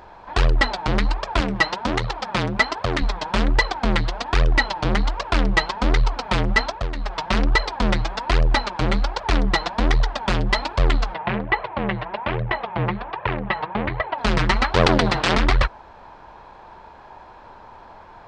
Nero Loop 5 - 120bpm
120bpm, Distorted, Loop, Nero, Percussion